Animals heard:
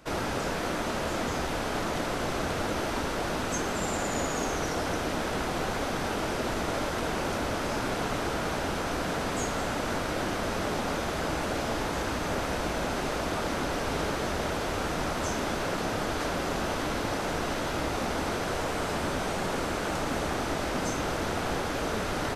Rufous-capped Warbler, Rufous-tailed Hummingbird